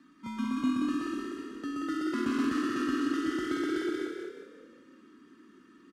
Ambient sound and such and such .....: D Dull and dark notes of synthesizer.